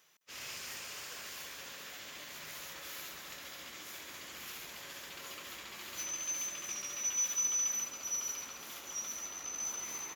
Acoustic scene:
street